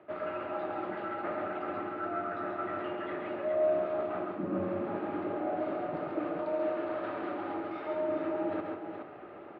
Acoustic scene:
restroom